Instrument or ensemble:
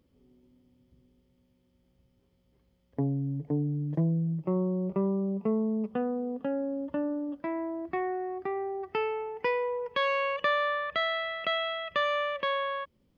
electric guitar